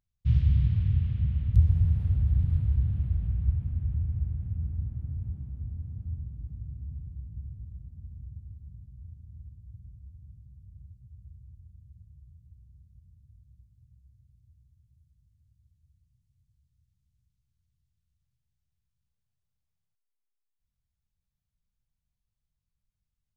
This is my sonic representation of the Big Bang I made for a theater project in Switzerland.